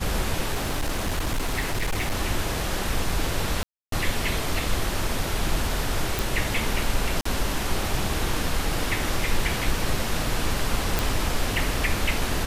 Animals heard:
Hermit Thrush